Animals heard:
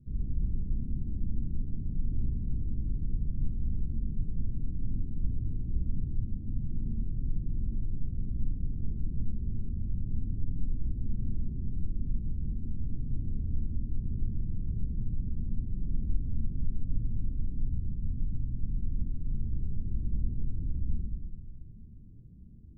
Red-eyed Vireo